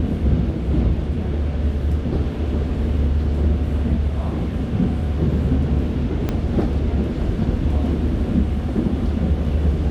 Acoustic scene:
subway